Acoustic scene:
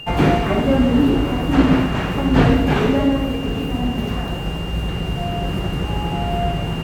subway station